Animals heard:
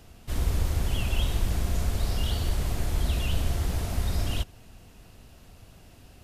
Red-eyed Vireo